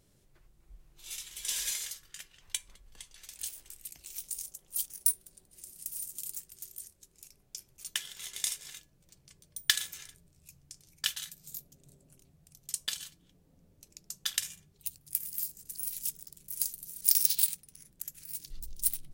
Coins in Bank
Putting several coins into a piggy bank. Hearing coins jingle
coins, coins-in-piggy-bank, placing